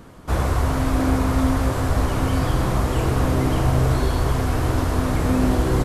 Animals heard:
Gray Catbird